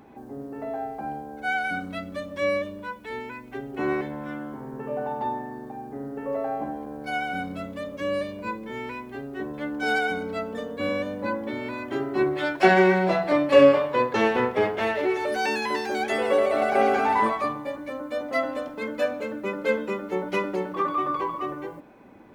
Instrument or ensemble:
accompanied violin